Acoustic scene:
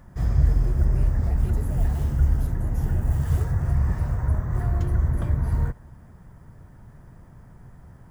car